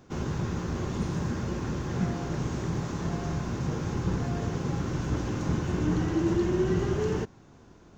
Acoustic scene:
subway